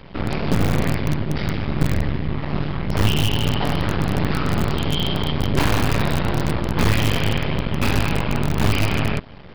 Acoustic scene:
elevator